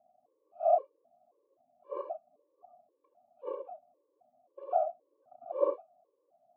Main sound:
sniff